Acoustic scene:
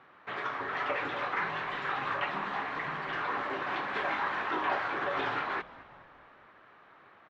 restroom